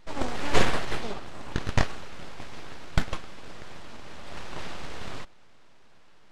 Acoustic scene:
restaurant